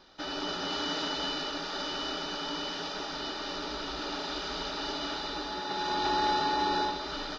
radio receive noise
short wave band receiving noise, recorded true an old solid state radio, ITT made late '70.
radio-noise, AM, tuning, movie-sound, effect, ambient